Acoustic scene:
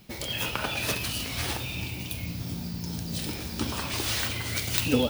park